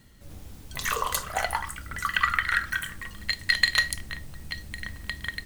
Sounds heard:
water, liquid